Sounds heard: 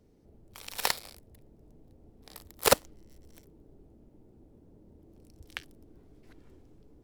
crack